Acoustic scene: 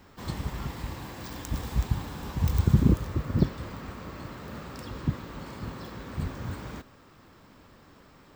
street